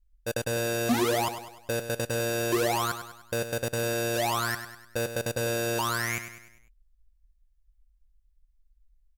crazy noize toy2
synth, weird, loop, harsh